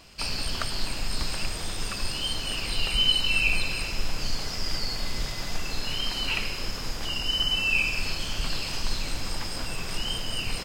Thailand jungle morning crickets, birds echo +water drops on plants5 full natural
Thailand jungle morning crickets, birds echo +water drops on plants full natural
birds, crickets, drops, field-recording, jungle, morning, Thailand, water